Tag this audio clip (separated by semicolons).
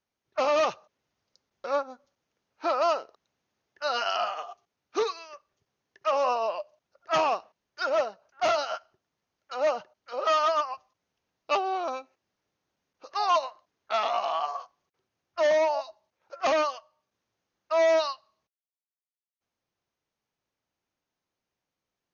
hurt; wounded; yell; man; male; warrior